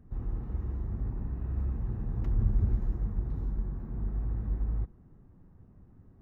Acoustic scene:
car